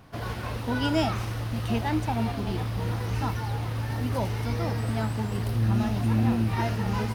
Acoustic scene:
park